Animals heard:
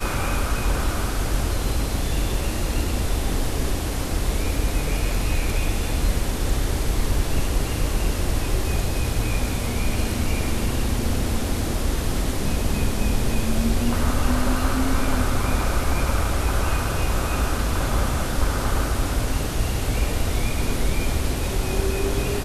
Yellow-bellied Sapsucker